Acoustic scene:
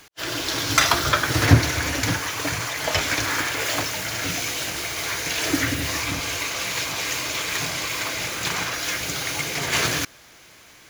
kitchen